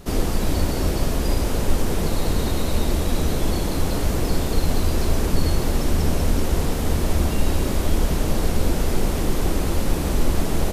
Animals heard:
Hermit Thrush, Winter Wren